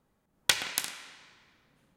Sound of a crayon falling on a table in a classroom at UPF Communication Campus in Barcelona.